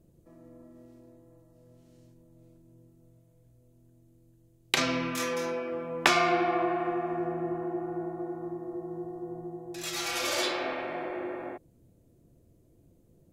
Khim (Thai Stringed Instrument)
This is a flat laying stringed instrument from Thailand called a Khim. It is similar to a zither, with many strings and played with leather-tipped bamboo sticks. I don't know how to properly play or tune the instrument, so I am just making some cool sounds with it.